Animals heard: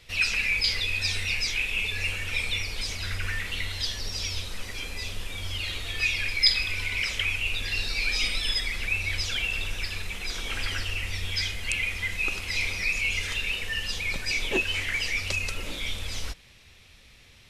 Apapane, Iiwi, Omao, Red-billed Leiothrix